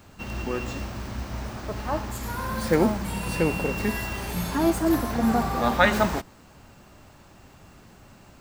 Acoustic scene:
restaurant